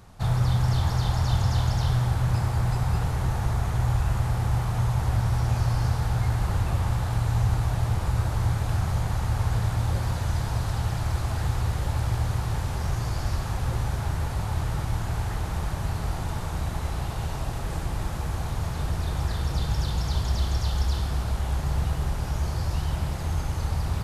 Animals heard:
Chestnut-sided Warbler, Ovenbird